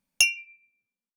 glass cling 04
cling of an empty glass